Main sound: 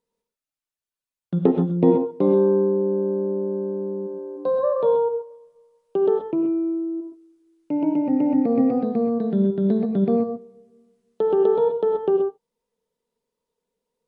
piano